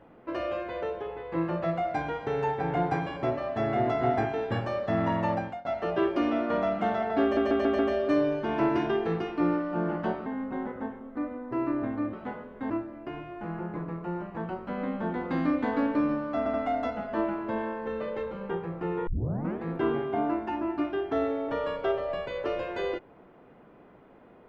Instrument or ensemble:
solo piano